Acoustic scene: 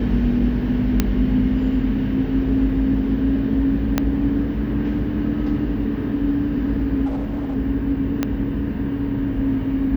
street